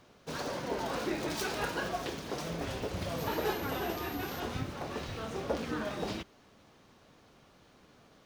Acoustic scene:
subway station